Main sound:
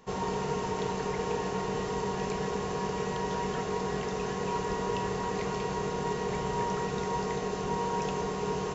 pump